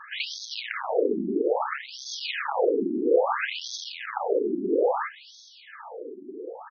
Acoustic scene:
residential area